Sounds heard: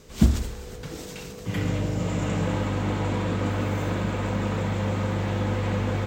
footsteps, microwave